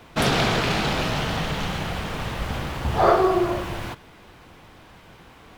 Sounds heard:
rain, dog, water, domestic animals and pets, animal